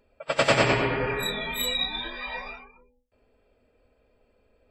Guitar stuttering and sliding